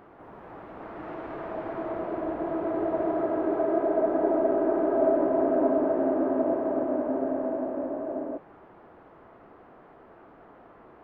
White noise processed with TL Space.
Sound effect for wind, clouds, spooky ghost and paranormal activities.